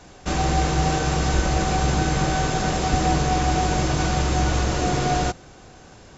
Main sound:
fan